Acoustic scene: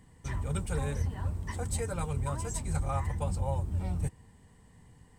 car